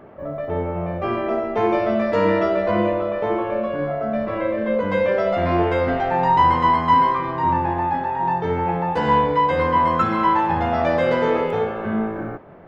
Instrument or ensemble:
solo piano